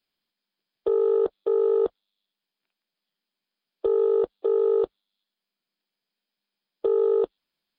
A UK phone tone 6 times.
dial, twice, uk-phone